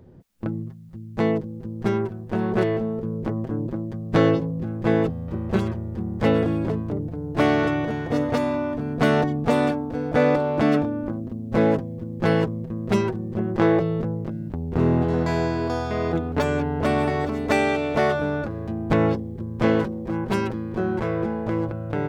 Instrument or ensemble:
acoustic guitar